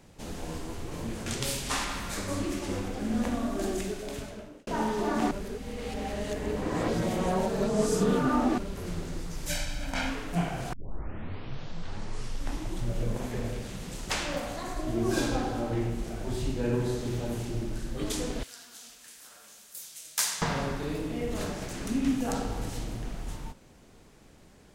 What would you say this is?
At the poll office for the french presidential elections